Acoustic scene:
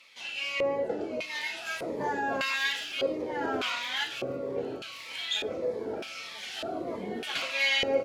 crowded indoor